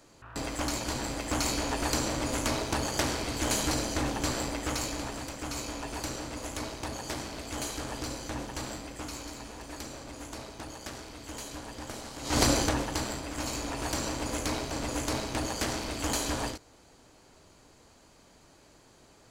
dub drums 019 dubjazz
reaktor, sounddesign, experimental, drums, dub